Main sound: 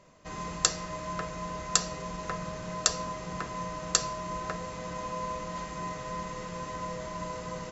valve